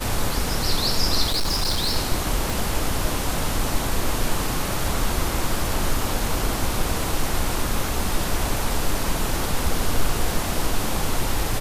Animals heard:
Common Yellowthroat